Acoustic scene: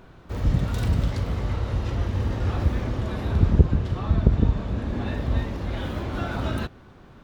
residential area